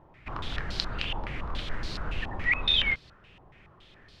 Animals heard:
Ovenbird, Red-eyed Vireo, Unknown, Wood Thrush